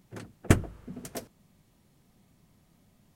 car door open peugeot 307
peugeot 307 door open
car, door, lock, unlock, vehicle